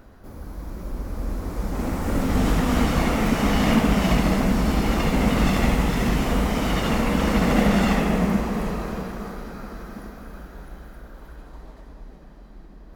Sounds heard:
subway and metro and underground, rail transport, vehicle